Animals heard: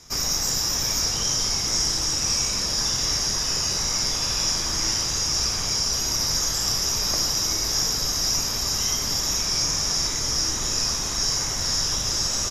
Hauxwell's Thrush